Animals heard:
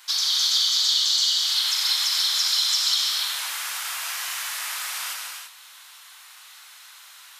Ovenbird